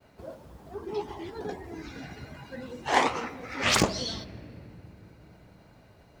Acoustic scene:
residential area